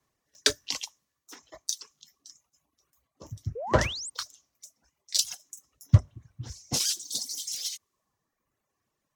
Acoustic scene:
kitchen